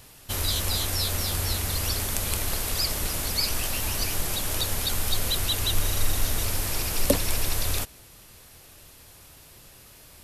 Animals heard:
Hawaii Amakihi